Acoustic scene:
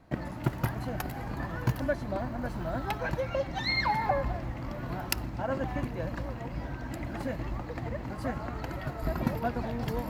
park